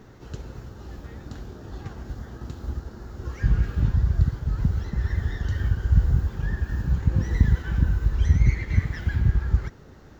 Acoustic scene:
residential area